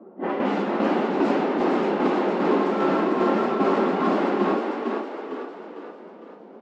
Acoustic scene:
subway